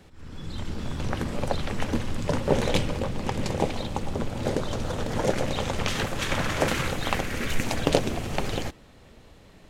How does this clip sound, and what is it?
Car driving sounds